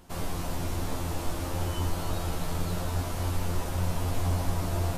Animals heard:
Eastern Wood pewee, Hermit Thrush